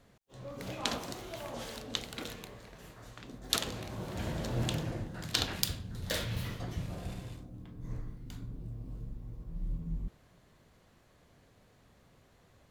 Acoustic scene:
elevator